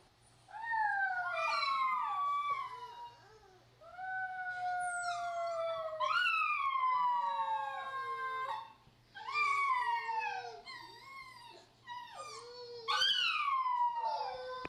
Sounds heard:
dog, domestic animals and pets, animal